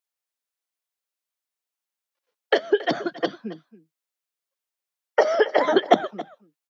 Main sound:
cough